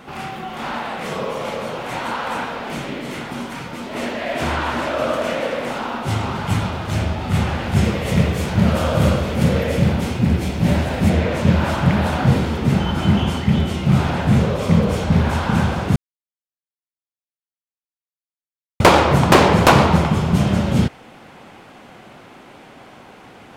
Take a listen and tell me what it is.
Explosions, football's chants in street celebration (in the Boca Juniors fan national day) (12-12-2012)
Street celebration for the Boca Juniors fans' national day (First celebration in December 12, 2012), in the center of Mendoza, Argentina. Explosions, football's chants, etc.
Festejo callejero por en día nacional del hincha de Boca Juniors (primera celebración 12-12-2012), en el centro de Mendoza, Argentina. Explosiones, cánticos de fútbol, etc.
soundscape, explosions, fuegos, ambient, cars, people, Boca, traffic, artificiales, horns, futbol, city, fireworks, crowd, soccer, field-recording, Celebration, street, ambience, noise